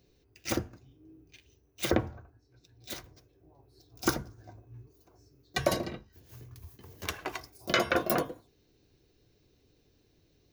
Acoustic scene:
kitchen